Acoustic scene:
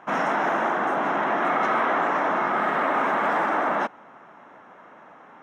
subway station